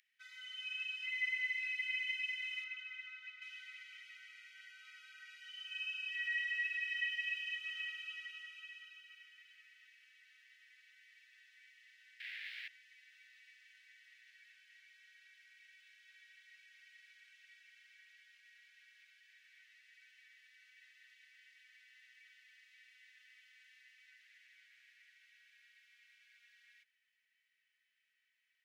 Calm synth music
ambience, atmosphere, Calm, cinematic, electro, electronic, movie, music, sci-fi, synth